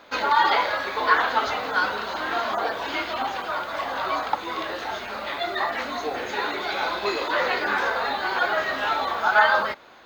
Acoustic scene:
crowded indoor